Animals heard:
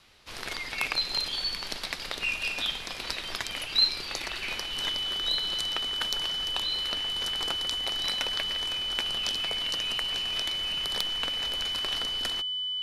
Iiwi, Omao, Red-billed Leiothrix